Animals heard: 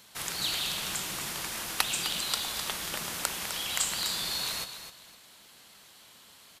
Black-capped Chickadee, Eastern Wood pewee, Red-eyed Vireo